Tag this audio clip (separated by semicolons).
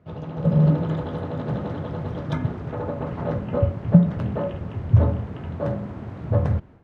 water; drain; faucet; bathroom; bathtub; bath; shower; drip; tub